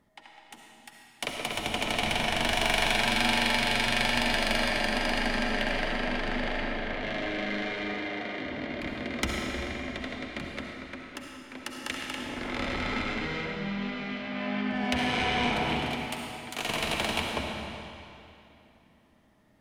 Creaky door
I noticed one night my broken metallic glass screen door was making quite a ruckus in the wind. I grabbed my Zoom H1 and a roll of duct tape and taped it to the interior portion of the door. Plenty of good stuff to pull from here, IMO. Hope you can get some use out of this one. Enjoy.
creaky, creepy, door